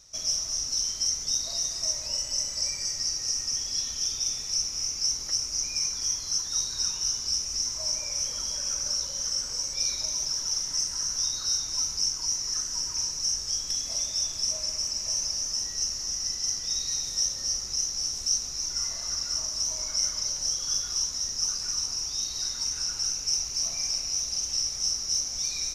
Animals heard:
Black-faced Antthrush, Bluish-fronted Jacamar, Hauxwell's Thrush, Piratic Flycatcher, Pygmy Antwren, Spot-winged Antshrike, Thrush-like Wren